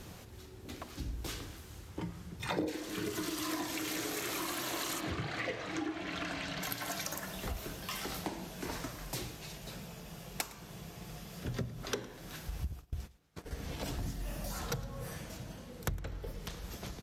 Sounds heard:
door open close, footsteps, light switch, toilet flushing